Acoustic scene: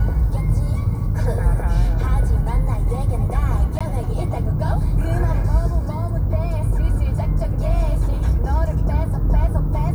car